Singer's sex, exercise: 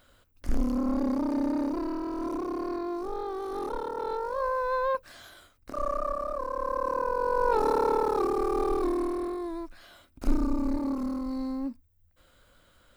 female, scales